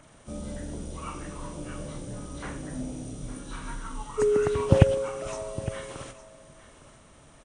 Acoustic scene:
elevator